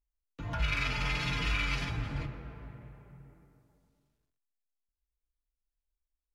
Apocalyptic Machine Sound Fx
Close your eyes, Imagine World War Three has just started, but you suddenly hear this instead of tanks running by and bullets flying by... Pretty creepy huh?
freaky, effect, digital, sound-design, sounddesign, war, apocalypsis, sfx, strange, electric, machine, sound, electronic, worlds, sci-fi, future, electrical